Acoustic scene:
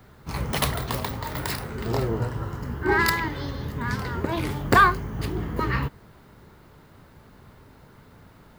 park